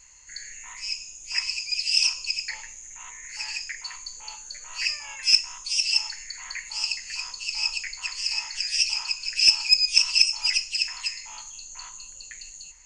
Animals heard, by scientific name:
Dendropsophus minutus, Dendropsophus nanus, Physalaemus albonotatus, Pithecopus azureus, Scinax fuscovarius